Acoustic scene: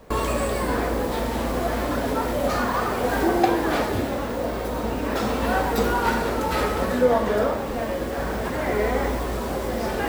restaurant